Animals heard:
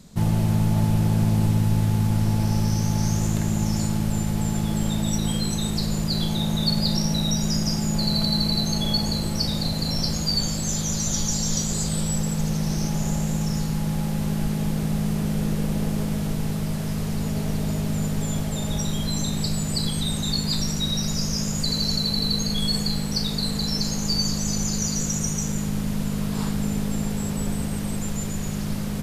Blackburnian Warbler, Golden-crowned Kinglet, Northern Parula, Winter Wren